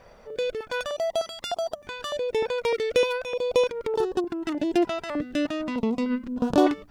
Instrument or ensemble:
acoustic guitar